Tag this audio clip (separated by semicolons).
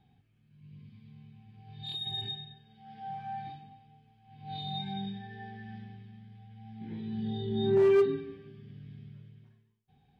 feedback; guitar